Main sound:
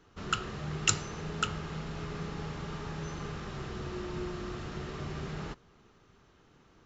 valve